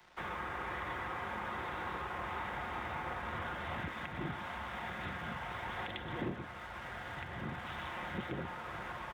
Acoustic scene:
park